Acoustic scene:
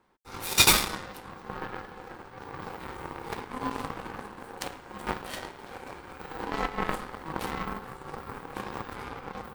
crowded indoor